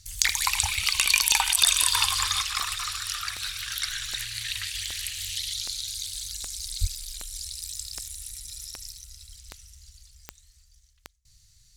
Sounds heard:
liquid